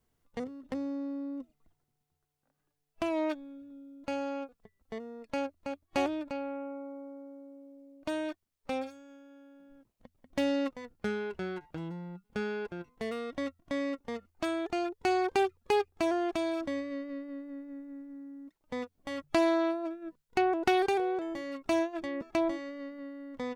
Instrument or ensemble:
acoustic guitar